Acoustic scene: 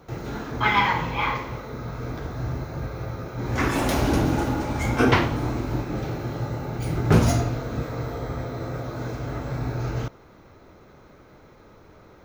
elevator